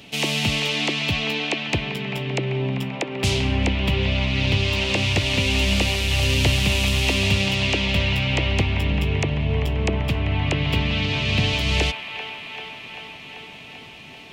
Space blueberry picking music - helps you to find the berries on distant planets
soundtrack, ambient, music, synth, electronic